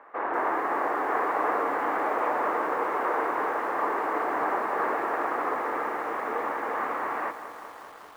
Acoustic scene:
subway